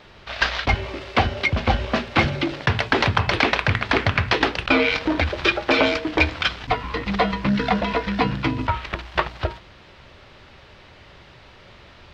Optigan Drums MG Reel
The second in our series of classic hardware drum sounds, this Reel of 17 drum patterns were taken from our collection of discs for the Optigan!
Designed by Mattel and available from 1971-1976, the Optigan was an organ that used an optical playback system to interpret drawings made on clear discs as sounds. These sounds included organs, guitars, voices and, in some cases, drum loops.
The 17 drum patterns in this Reel exist as individual Splices, all formatted to loop at the same rate— patch EOSG to your favorite clock divider/multiplier and create new rhythms and sequences based around the Optigan loops!
As always, experiment and have fun!
Be sure to check out our Reel of drum patterns from the Casio SK-1 as well:
For more information on the Morphagene, head to our website: